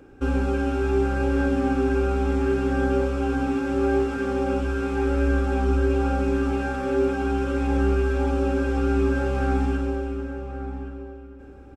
A suspense-moment sound. Recorded with Focusrite Scarlett 2i2 and Sony Sound Forge 10 using Kurzweil SP4-7.
horror, shock, shocked, suspense, tension, terror